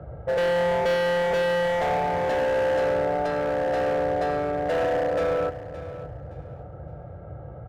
TIG New Wave 125 MGuitar A
From a song in an upcoming release for Noise Collector's net label. I put them together in FL. Hope these are helpful, especialy the drum solo and breaks!
track, lead, new-wave, guitar, loop, 125bpm, acoustic, realistic